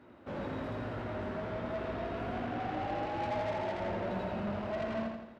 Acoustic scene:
subway station